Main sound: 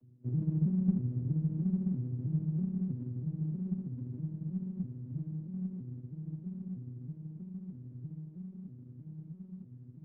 drums